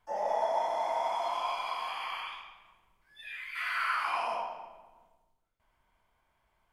Male Inhale scream 1
Male screaming by inhaling in a reverberant hall.
Recorded with:
Zoom H4n
creature, monster, inhale, male, schrill, shriek, scream, animal